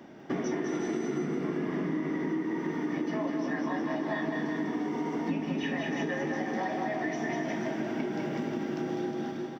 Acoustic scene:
subway